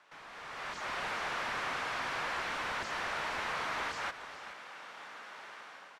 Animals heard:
unidentified bird